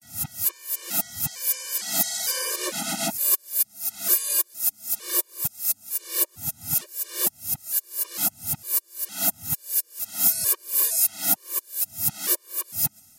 Playing a rock drum beat. Its around 130bpm but I was just freestylin' it without a metronome. Also I mess up a few times, so this is probably more suitable for chopping up than anything else.